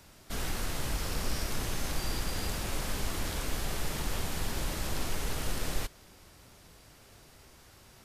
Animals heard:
Black-throated Green Warbler